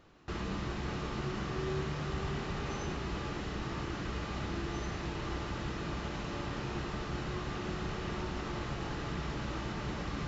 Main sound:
fan